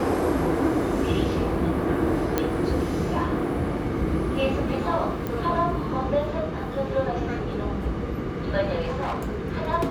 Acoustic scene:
subway